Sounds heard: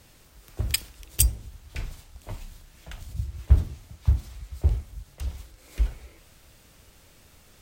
footsteps, keychain